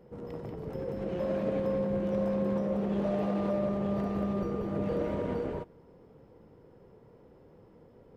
absynth loop2
Ambiance recorded in Brighton blended with chimes and guitar tone.
120-bpm, chimes, f-minor, loop, noise